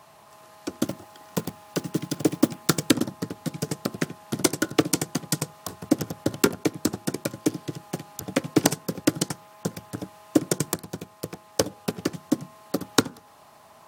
laptop keyboard
Typing on my laptop computer's keyboard. You can also hear the sound of the fan inside the computer.
computer, keyboard, keys, laptop, type, typing